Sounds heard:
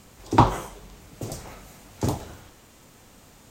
footsteps